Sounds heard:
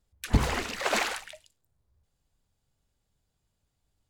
water, splash and splatter, liquid